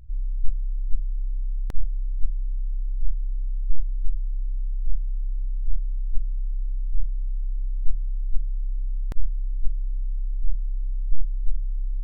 Deep Bass (Increase volume)
Simple sub bass.
Thanks!